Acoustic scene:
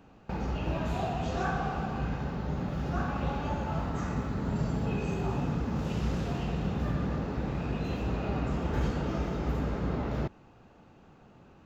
subway station